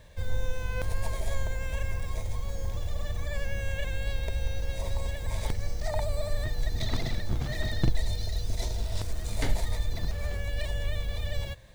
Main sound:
mosquito